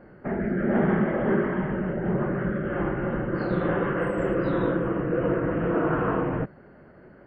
Aeroplane overhead with birds.
sky, Airplane, bird, aeroplane, plane, loud, birds, airport, tweet